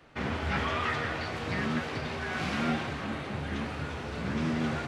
This is the soundscape I've recorded in my neighboorhood of Cidade Tiradentes, a district from São Paulo, Brazil. We name these events as pancadão (big punch) or fluxo (flow). When a flow occurs, you know that the sound is very high and it invades all surroundings.
It happened in April 4, 2021, during our worst period in the the Global COVID-19 pandemic. Plent of people, vehicles, multiple speakers and so on in a street.
I think this is interesting to share it here, as a cultural manifestation, showing that when the state fails, everyone fails. This is disrespectful at all, but I try to look it as a construction of city. In a country where its President goes for a for a swim at a crowded beach amid 200 thousand pandemic deaths, how can I criticize suburban people?
I'm not conservative, I like the kind of music playing known as"Brazilian funk" or "Funk carioca", this is our culture, even if I do not participate actively.
Plot twist: I was working in a ASMR video.